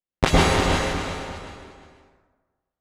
A percussive synth sound with delay.
This is part of a multisampled pack.
delay, multisample, one-shot, synth